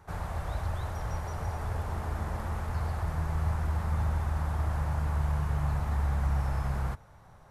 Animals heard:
American Goldfinch